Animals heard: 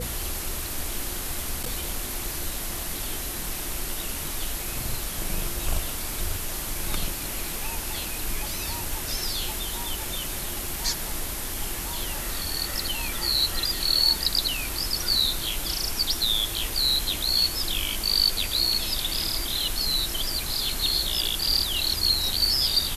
Chinese Hwamei, Erckel's Francolin, Eurasian Skylark, Hawaii Amakihi